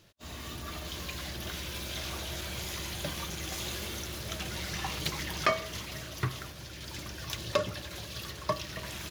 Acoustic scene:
kitchen